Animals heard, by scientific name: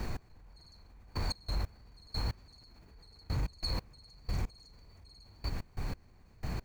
Gryllus campestris